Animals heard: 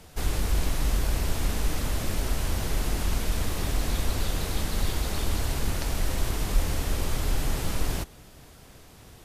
Ovenbird